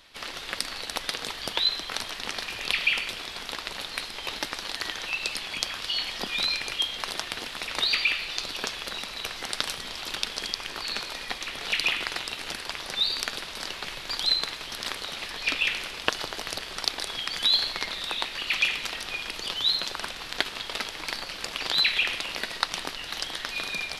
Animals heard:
Apapane, Iiwi, Omao